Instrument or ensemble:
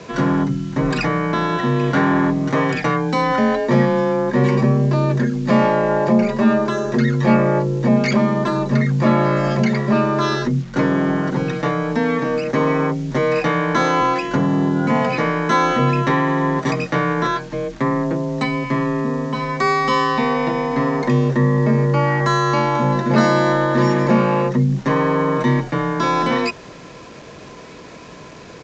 acoustic guitar